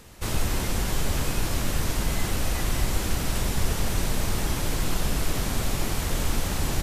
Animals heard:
Blue Jay